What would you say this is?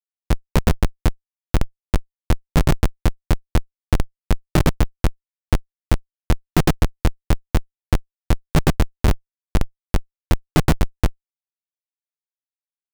mLoops #10 120 BPM
A bunch of drum loops mixed with compression and EQ. Good for Hip-Hop.
150, Acoustic, Beats, BPM, Compressed, Drum, Electronic, EQ, Hip, Hop, Loop, mLoops, Snickerdoodle